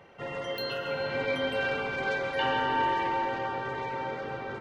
Secret Beauty 3
Tweaked percussion and cymbal sounds combined with synths and effects.
Bells, Deep, Atmo, Sound-Effect, Tingle, Melodic, Wide, Atmospheric, Percussion